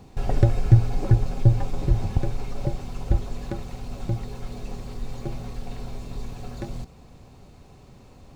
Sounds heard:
gurgling, engine, water